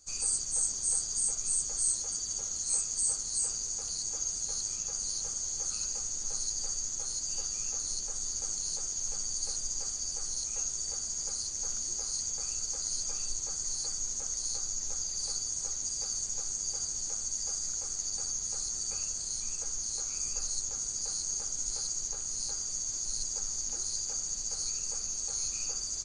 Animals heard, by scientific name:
Boana faber, Dendropsophus elegans, Leptodactylus latrans